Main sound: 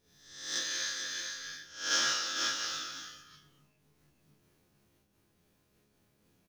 sigh